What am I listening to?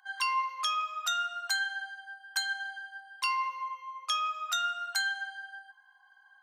trap bell loop
one of my favorite bell loops i've made.
139bpm in the scale of c natural minor
loop, 139bpm, bell, hip-hop, trap, bells